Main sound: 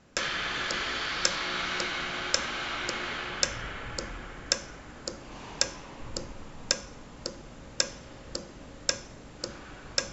valve